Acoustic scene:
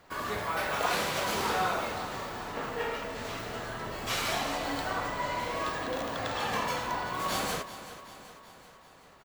cafe